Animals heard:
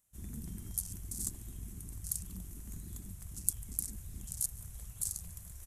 Black-capped Chickadee, Red-eyed Vireo